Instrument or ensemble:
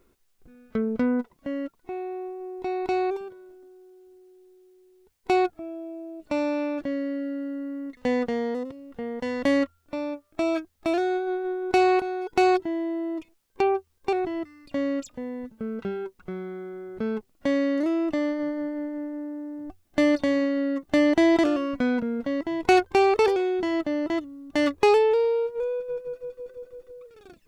acoustic guitar